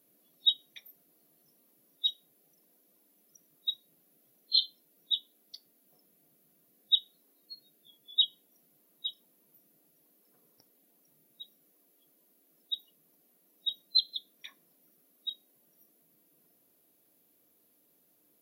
Sparse birdsong, evening, sagebrush plateau of northern New Mexico.
bird, birds, birdsong, field-recording, nature, wildlife